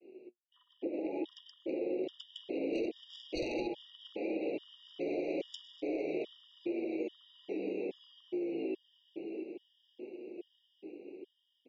food processor blender crunch veggies for smoothie various